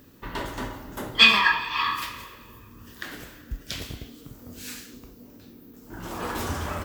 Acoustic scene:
elevator